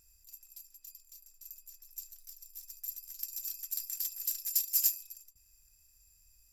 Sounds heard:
tambourine, percussion, musical instrument, music